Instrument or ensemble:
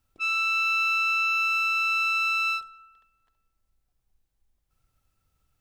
accordion